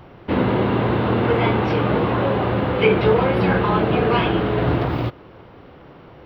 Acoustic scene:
subway